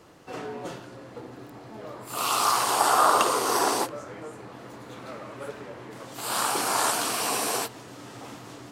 This is a recording of a barista shooting whipped cream onto the top of a drink at the Folsom St. Coffee Co. in Boulder, Colorado.
whipped-cream, coffee, shop